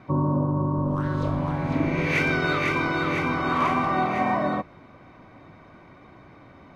Passing Clouds (wind)
This is a synthetic sample replayed in several octaves, run through at least 10 filters and sends and replayed several times to get a complete effect.